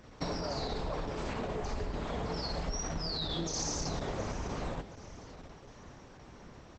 residential area hill with wall overlooking apartment block distant traffic bird and guys conversation right Cusco, Peru, South America